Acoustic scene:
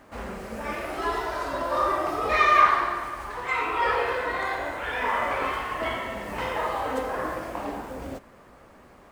crowded indoor